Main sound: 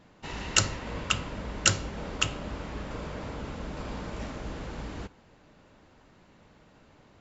valve